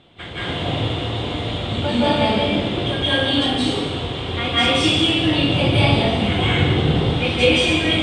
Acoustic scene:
subway